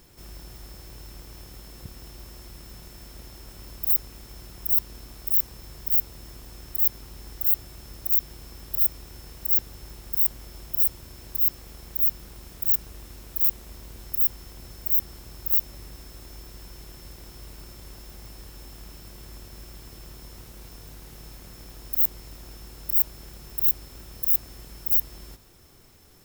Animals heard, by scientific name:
Ephippiger terrestris